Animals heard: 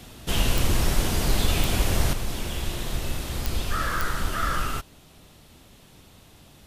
American Crow, Red-eyed Vireo